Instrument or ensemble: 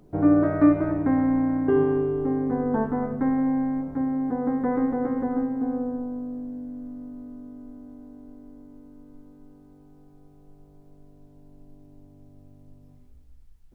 solo piano